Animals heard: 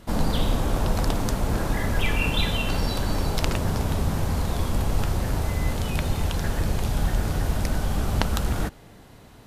Blue-headed Vireo, Hermit Thrush, Swainson's Thrush